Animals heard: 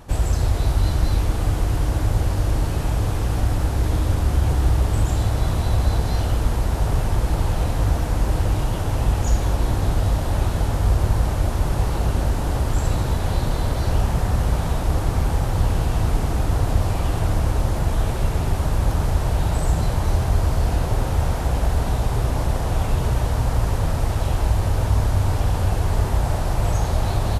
Black-capped Chickadee